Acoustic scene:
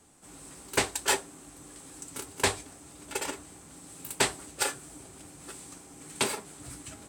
kitchen